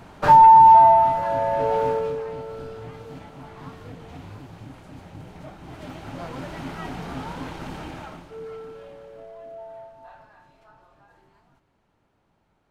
Thailand Bangkok, Wongwian Yai train station PA announcement beep tone left onmic right offmic +engine throb